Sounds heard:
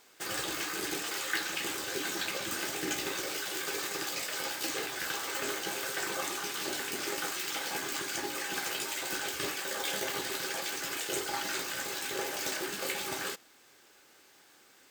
running water